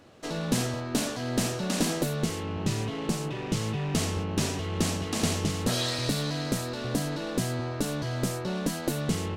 Tic Tac Drum Beat Loop
Drum loop with electric guitar at the end
beat, drum, Guitar, loop